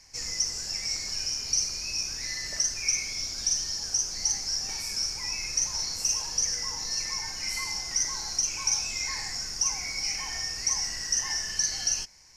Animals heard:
Black-tailed Trogon, Buff-throated Woodcreeper, Dusky-capped Greenlet, Dusky-throated Antshrike, Gray-fronted Dove, Hauxwell's Thrush, Little Tinamou, Long-billed Woodcreeper, Red-necked Woodpecker, Spot-winged Antshrike